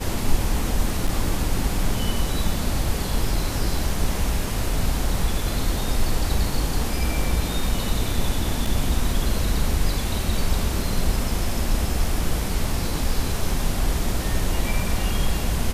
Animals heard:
Black-throated Blue Warbler, Hermit Thrush, Winter Wren